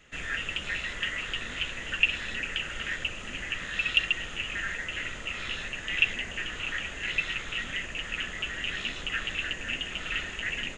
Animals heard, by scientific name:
Boana bischoffi, Scinax perereca, Sphaenorhynchus surdus